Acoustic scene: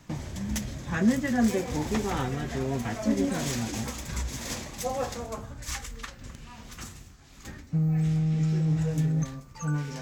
elevator